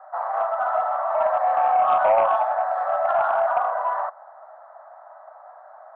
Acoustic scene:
cafe